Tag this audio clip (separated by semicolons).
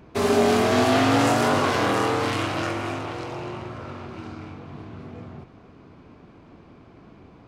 Drag-Racing; Engine; Race